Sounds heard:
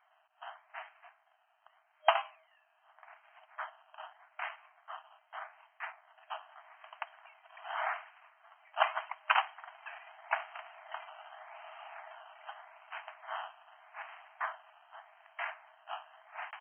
cutlery dishes, footsteps, window open close